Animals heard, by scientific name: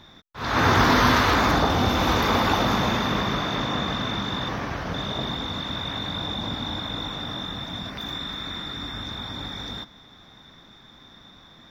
Oecanthus dulcisonans